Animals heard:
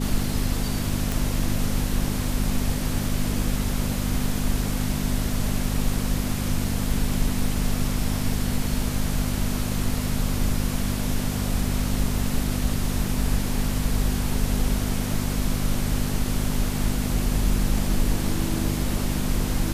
Black-throated Green Warbler, Winter Wren